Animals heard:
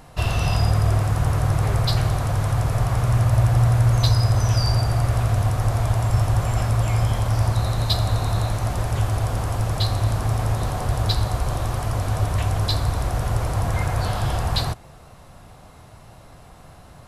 Red-winged Blackbird